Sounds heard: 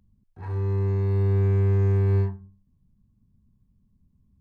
bowed string instrument, musical instrument, music